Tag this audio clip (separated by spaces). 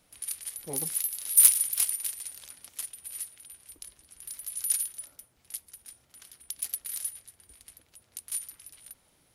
clanging rattle chains clinking rattling